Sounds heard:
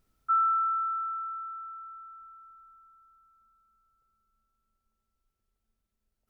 mallet percussion, percussion, musical instrument, music